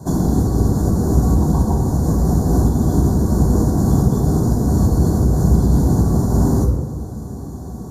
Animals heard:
Black-throated Green Warbler, Ovenbird, Red-eyed Vireo, Yellow-bellied Sapsucker